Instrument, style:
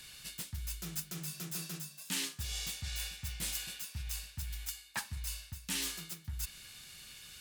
drum kit, afrocuban